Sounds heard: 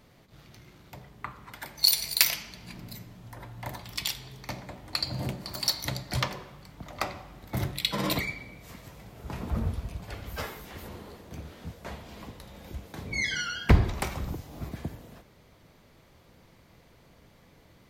door open close, footsteps, keychain